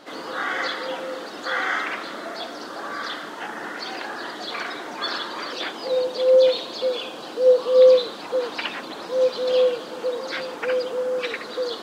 Park Birds Streptopelia Decaocto and Different High Pitch Birds Mono
This ambient sound effect was recorded with high quality sound equipment and comes from a sound library called Summer Ambients which is pack of 92 audio files with a total length of 157 minutes.
nature, pond, pitch, atmosphere, single, birds, crane, atmo, ambience, summer, background-sound, water, swamp, cranes, seagulls, bird, bittern, high, soundscape, countryside, eurasian, ambient, reed, warbler, field, meadow, ambiance, background